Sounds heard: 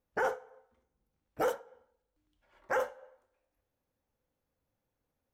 bark, dog, domestic animals and pets, animal